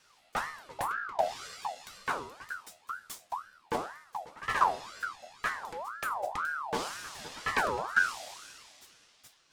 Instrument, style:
drum kit, pop